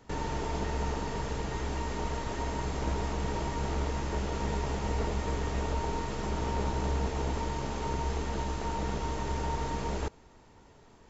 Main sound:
fan